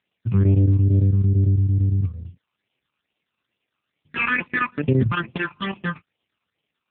Funky Tele G@125 bpm
The track contains 2 "movement" parts played around G (G7) chord, 125 bpm, neck and bridge pickup respectively. After there are 4 elements that may be used as a "spice" or for modification of the "movement"